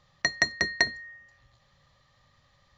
This sound is part of my windows sounds pack. Most sounds are metaphors for the events on the screen, for example a new mail is announced by the sound of pulling a letter out of an envelope. All sounds recorded with my laptop mic.
bell, metaphor, recorded, vista, windows, xp